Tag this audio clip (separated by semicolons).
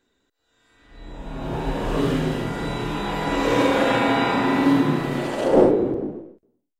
arcane; spell; invisibility; spellcasting; invisible